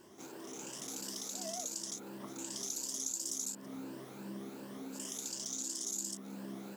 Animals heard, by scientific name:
Chorthippus biguttulus